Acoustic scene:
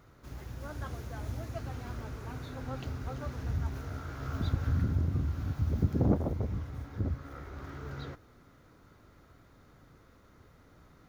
street